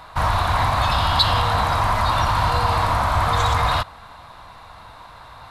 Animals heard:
Mourning Dove, Red-winged Blackbird